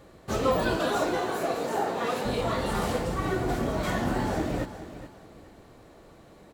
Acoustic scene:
crowded indoor